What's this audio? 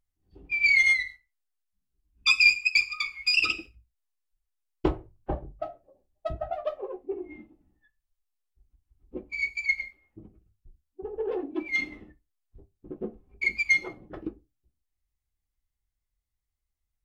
Metal Door Squeaks
A mono recording of a woodstove door hinge squeaking, after 58 seconds the handle is forced to squeal.